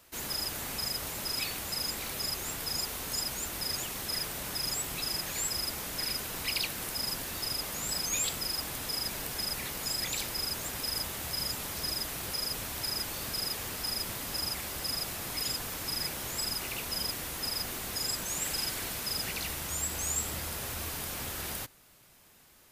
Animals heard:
Red-cheeked Cordonbleu